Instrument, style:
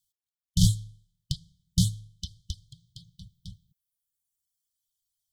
drum kit, rock